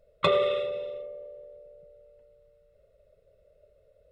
96kElectricKalimba - O2harmonic
Tones from a small electric kalimba (thumb-piano) played with healthy distortion through a miniature amplifier.